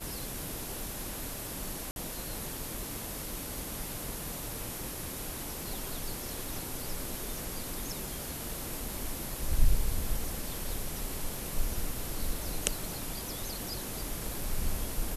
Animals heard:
Warbling White-eye